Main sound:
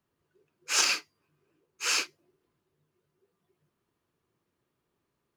sniff